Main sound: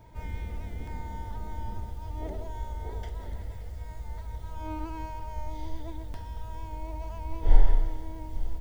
mosquito